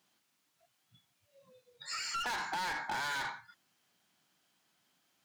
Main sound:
laughter